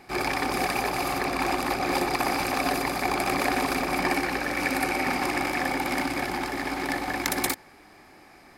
The sander in the wood shop at NYU's ITP. Sanding a block of wood a couple ways. Barely processed.
equipment, grind, machine, rub, sand, wood